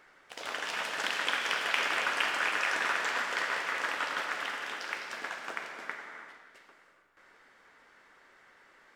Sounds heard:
applause, crowd, human group actions